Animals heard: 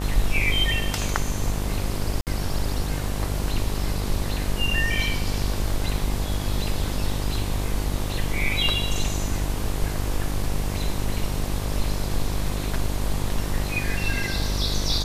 American Robin, Hermit Thrush, Ovenbird, Pine Warbler, Wood Thrush